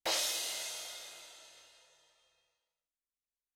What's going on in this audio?
Rick DRUM SPLASH hard
Splash R hard
acoustic, stereo, rick, drum